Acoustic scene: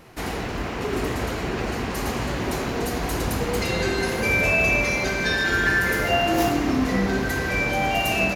subway station